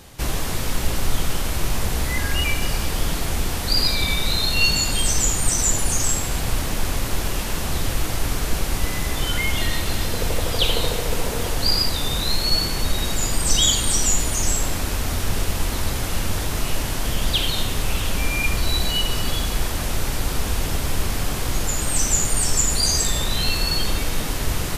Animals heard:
Blackburnian Warbler, Blue-headed Vireo, Eastern Wood pewee, Hermit Thrush, Pileated Woodpecker, Scarlet Tanager, Wood Thrush